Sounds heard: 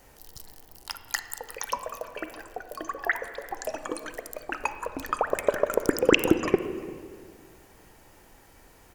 liquid